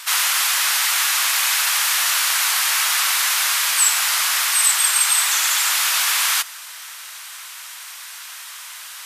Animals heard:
Golden-crowned Kinglet